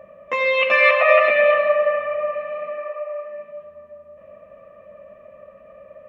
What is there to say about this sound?
A solo guitar sample recorded directly into a laptop using a Fender Stratocaster guitar with delay, reverb, and chorus effects. It is taken from a long solo I recorded for another project which was then cut into smaller parts and rearranged.